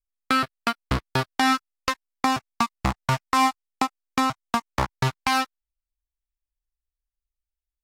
Groove 5-Audio
Made in Ableton with various synths and effects. groove synth fat layer beat phat 124bpm
5, clean, club, dance, groove, hard, loop, loud, pearcing